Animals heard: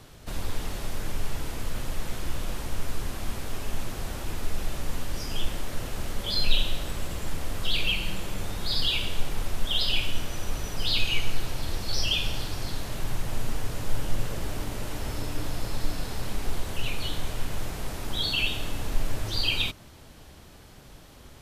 Black-throated Green Warbler, Eastern Wood pewee, Golden-crowned Kinglet, Ovenbird, Pine Warbler, Red-eyed Vireo